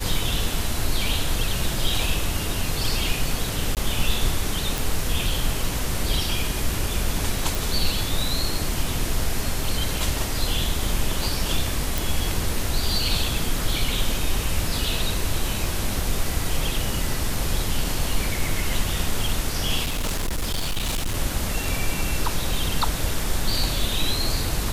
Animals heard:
Eastern Wood pewee, Red-eyed Vireo, Unknown Mammal, Wood Thrush